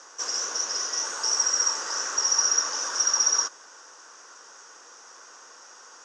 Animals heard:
Black-faced Antthrush, Thrush-like Wren